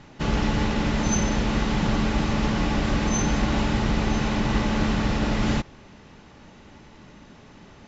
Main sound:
fan